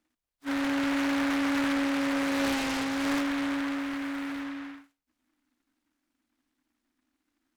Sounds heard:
wind instrument and woodwind instrument, musical instrument, music